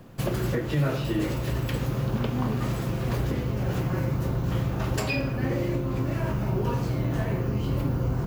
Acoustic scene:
crowded indoor